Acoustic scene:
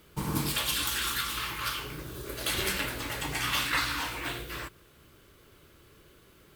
restroom